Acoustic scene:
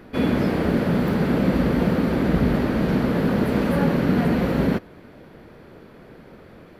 subway station